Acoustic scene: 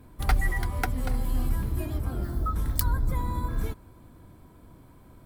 car